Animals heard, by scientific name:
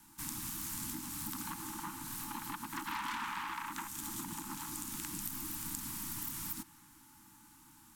Baetica ustulata